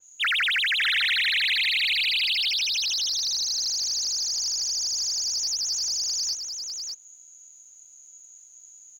Analog bubbles 1
Kind of a "long analog bubblebath". Made with Waldorf Pulse routed through a Sherman Filterbank, some serious knob-twisting is applied (Filter freq, resonance, LFO speed, etc.)
analog, noise, electronic, long